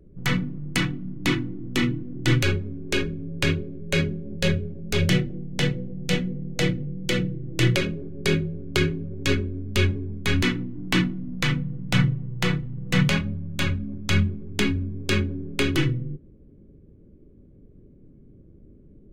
Deep House #1
Sine Chords in Serum